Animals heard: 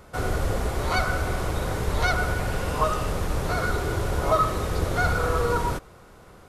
Canada Goose